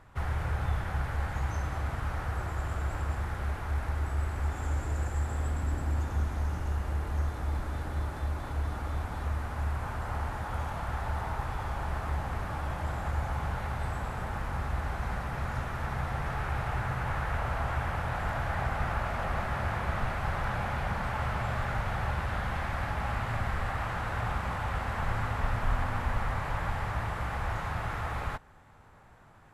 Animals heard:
Black-capped Chickadee, unidentified bird